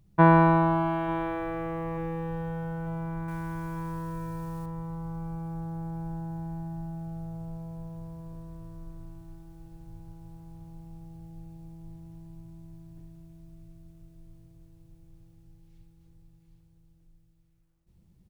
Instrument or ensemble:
grand piano